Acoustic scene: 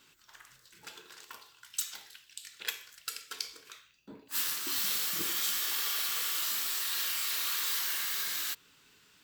restroom